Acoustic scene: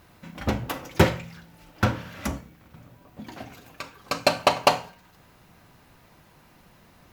kitchen